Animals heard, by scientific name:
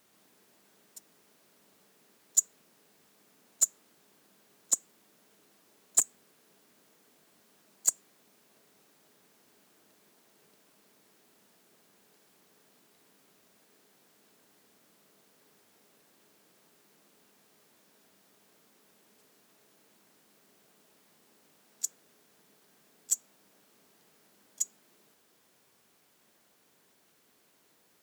Eupholidoptera schmidti